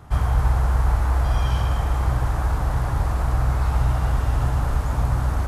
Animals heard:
Blue Jay